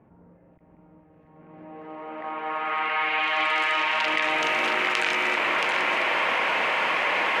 Dark Myst Crime Detective Poirot Scherlock Scary Sad Mood Atmo Amb Soundscape Cinematic Surround